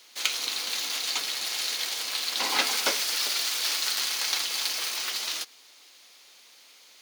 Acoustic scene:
kitchen